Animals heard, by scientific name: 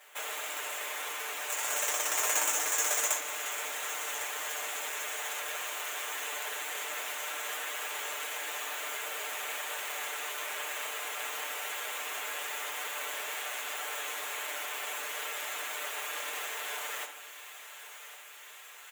Chorthippus biguttulus